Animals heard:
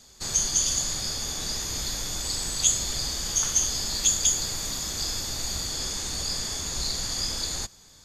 unidentified bird